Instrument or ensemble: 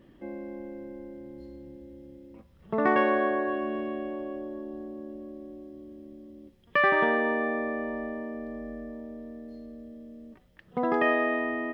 electric guitar